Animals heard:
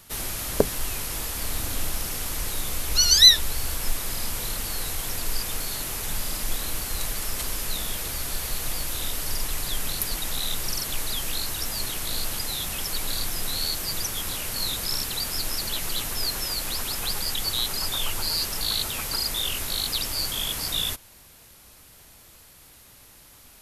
Eurasian Skylark, Hawaii Amakihi